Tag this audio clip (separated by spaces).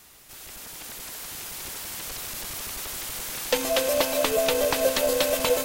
ambient bass beat blippy bounce club dance drum drum-bass dub dub-step effect electro electronic experimental game game-tune gaming glitch-hop humming hypo intro loop pan rave synth techno trance waawaa